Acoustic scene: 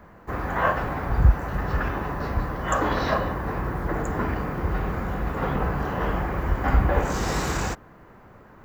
residential area